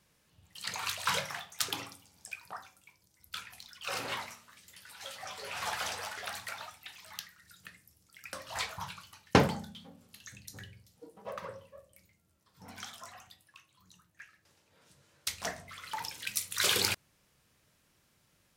filling the bath with the shower head. double mono. recorded on MD with rode nt3.